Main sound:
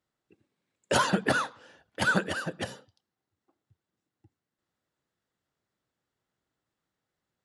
cough